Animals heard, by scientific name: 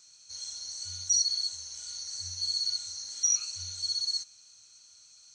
Boana albomarginata, Scinax alter